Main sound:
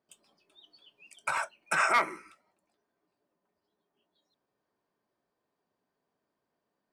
throat clearing